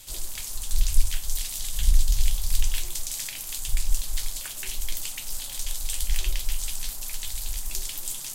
Water Falling into Gutter 2
Recorded with Zoom H6 in a suburban neighborhood.